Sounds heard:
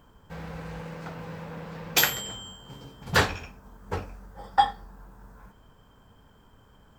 cutlery dishes, footsteps, microwave